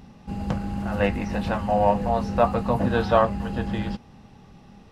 Glasgow safety demo 060716
06.07.2016: around 2:00 p.m. Airport in Glasgow - on the plane. General atmo/noise of the safty demo on the plane. Recorder - zoom h1, no processing.
field-recording, boarding, noise, plane, safty-demo, take-off, airplane, transportation